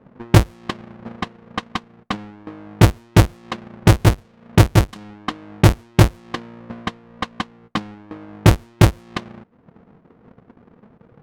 Guitar beat by decent.
beat, decent, drum, guitar, kick, music, rap